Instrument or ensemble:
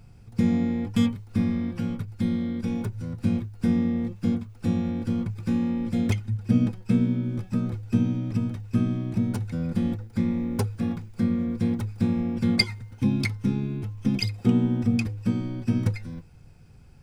acoustic guitar